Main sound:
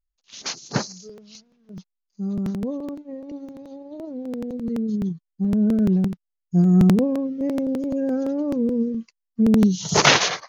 sigh